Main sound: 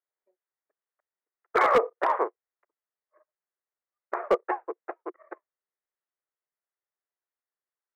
cough